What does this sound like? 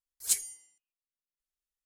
Unsheathe Blade
sound made from unsheathing a pizza cutter!
sharpen, blade, shhing, unsheathe, spike